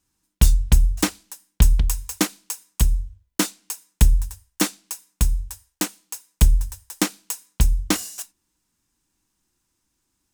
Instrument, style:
drum kit, rock